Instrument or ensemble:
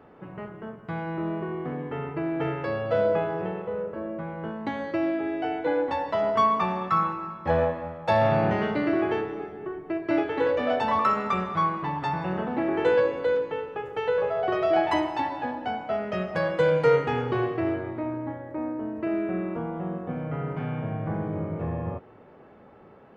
solo piano